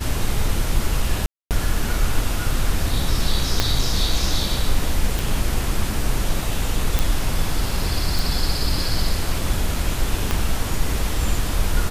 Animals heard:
American Crow, Brown Creeper, Ovenbird, Pine Warbler